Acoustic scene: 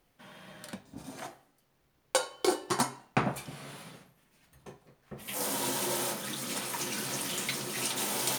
kitchen